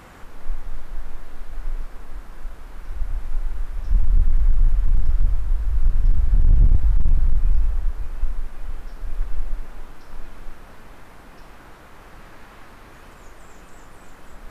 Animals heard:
Blackburnian Warbler, Red-breasted Nuthatch